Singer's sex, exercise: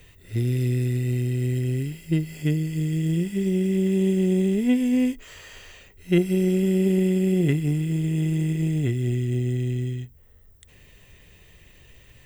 male, arpeggios